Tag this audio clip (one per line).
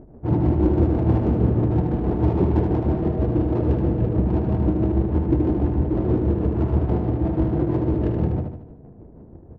bridge
contact
contact-mic
contact-microphone
DYN-E-SET
field-recording
Golden-Gate-Bridge
microphone
Schertler
Sony-PCM-D50
wikiGong